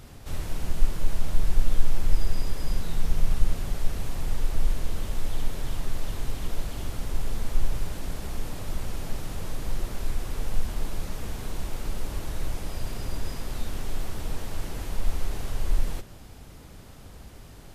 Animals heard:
Black-throated Green Warbler, Ovenbird